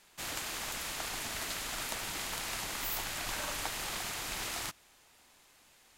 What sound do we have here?
Rain and thunder short
Rain starting and thunder.